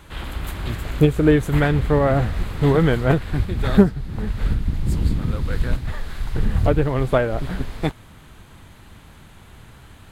Maida Vale - Bike Bell by Church